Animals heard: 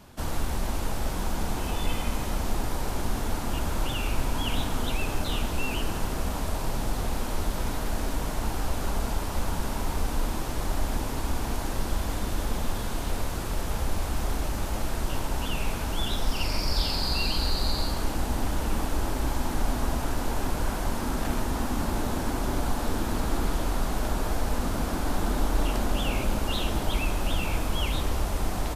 Pine Warbler, Scarlet Tanager, Wood Thrush